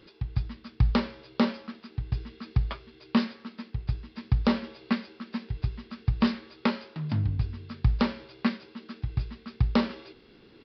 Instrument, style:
drum kit, rock